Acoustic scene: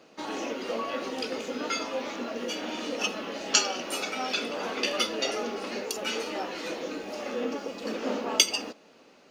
restaurant